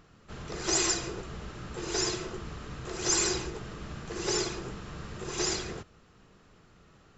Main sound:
slide rail